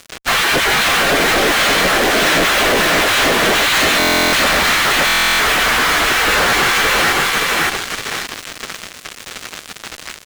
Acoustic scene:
street